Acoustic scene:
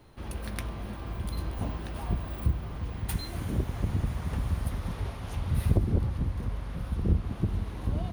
street